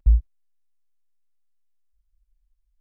Free Kick drum made with drum synth